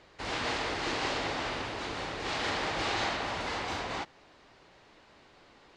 The subway as a train passes under as heard from the grate on the street on 5th Aveneue in New York City recorded with DS-40 and edited in Wavosaur.